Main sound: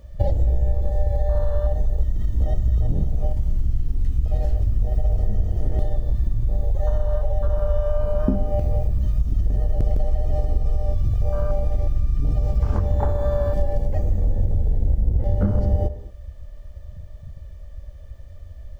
mosquito